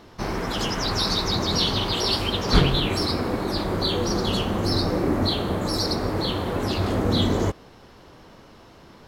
Recording of birds in a city park near a train station.